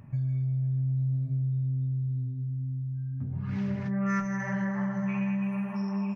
A gentle pad with high metallic/watery sounds.
distant, drip, pad